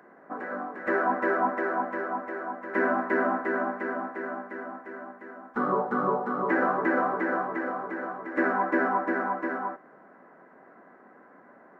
Jazzy chords that could be used in house, techno, etc.